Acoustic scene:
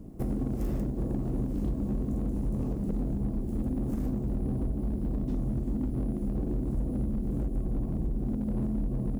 elevator